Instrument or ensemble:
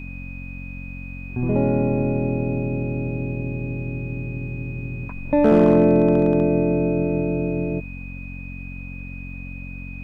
electric guitar